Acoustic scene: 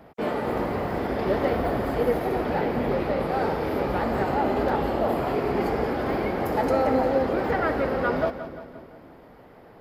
crowded indoor